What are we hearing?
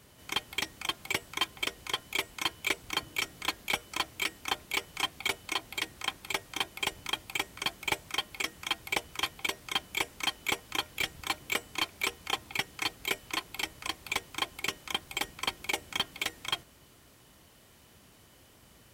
the ticking of an old alarm clock, recorded in the middle of the night
clock, alarm-clock, ticking